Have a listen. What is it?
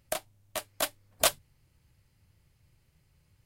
The sound of a Stylophone stylus being scraped across a plastic Stylophone speaker grill.
grill, noise, plastic, rough, scrape, scraping